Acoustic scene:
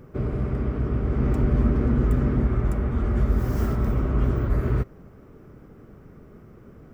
car